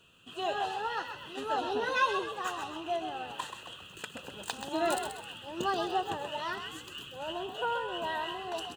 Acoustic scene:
park